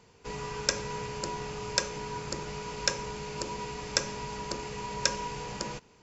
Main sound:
valve